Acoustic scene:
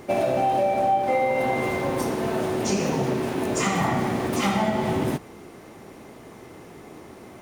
subway station